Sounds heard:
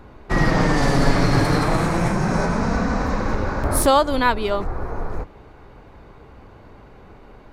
fixed-wing aircraft and airplane, aircraft, vehicle